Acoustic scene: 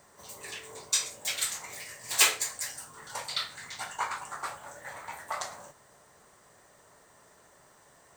restroom